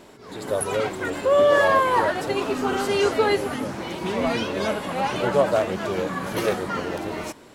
Playground Milton Park 2
Recording of loads of children and adults on a a playground.
Location: Milton Park, Cambridge, UK
Equipment used: Zoom H4 recorder
Date: 24/09/15
playground, children, talking, play, adults, kids